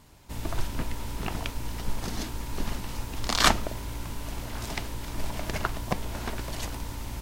getting a pen out of bag
the sound of retrieving a pen from within a messenger bag that closes with velcro